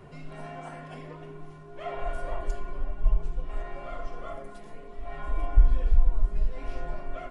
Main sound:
speech